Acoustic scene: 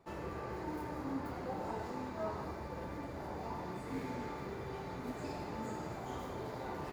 subway station